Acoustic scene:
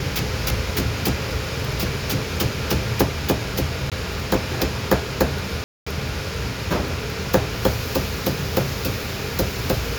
kitchen